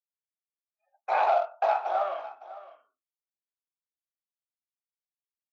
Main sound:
throat clearing